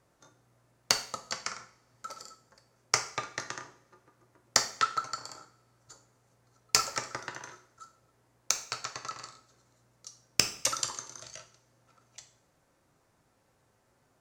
Shotgun shell ejection
used shotgun shells falling onto a hard surface.
I recorded this sound myself using the mic on my computer and some empty shotgun shells I found by simply dropping them on the floor.
action, casing, ejection, fire, shell, shotgun, war